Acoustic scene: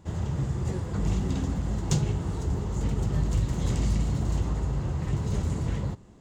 bus